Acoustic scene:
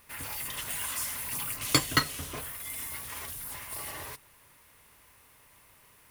kitchen